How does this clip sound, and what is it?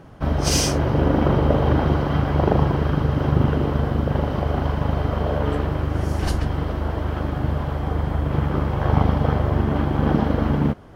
helicopter se23 3df 30-12-07
police helicopter hovering over forest hill recorded from the loft dead above my house, it hovered off else where slowly, strange as no sirens or cars whizzing or \search light.
helicopter, london, forest, hill, flight